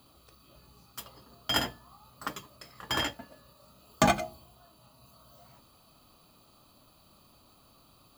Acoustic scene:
kitchen